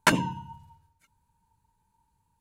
Plastic sewage tube hit 16
Plastic sewage tube hit
hit, Plastic, sewage, tube